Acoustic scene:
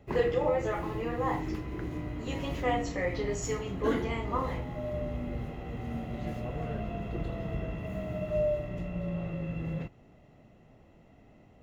subway